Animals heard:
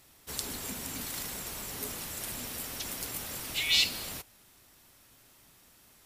Fork-tailed Drongo